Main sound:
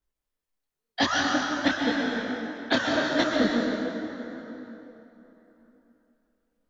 cough